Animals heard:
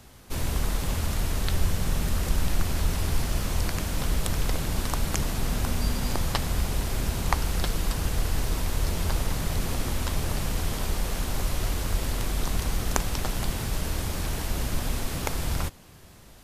Black-throated Green Warbler